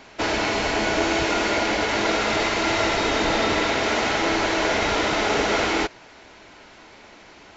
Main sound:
fan